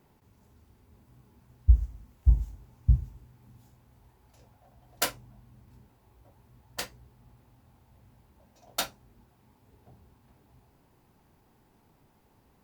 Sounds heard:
footsteps, light switch